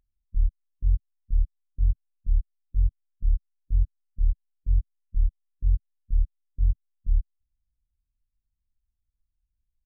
experimental techno sounds,production
techno, loop, produccion, bass, sintetizador